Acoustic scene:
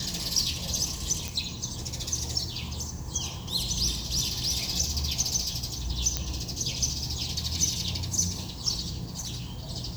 residential area